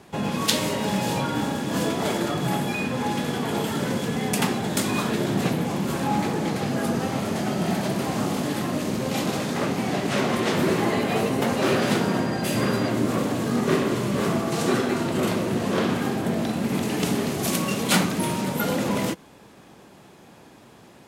Tokyo - Supermarket
Waiting in line in a supermarket in Hiroo. General store ambience, voices, coins, cash registers. Ends with a trolley being wheeled past. Recorded on a Zoom H4 in May 2008. Unprocessed apart from a low frquency cut.
ambience, cash, check-out, field-recording, hiroo, japan, register, supermarket, tokyo